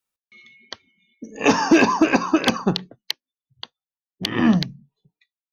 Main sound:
cough